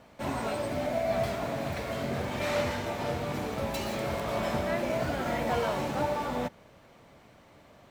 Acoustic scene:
restaurant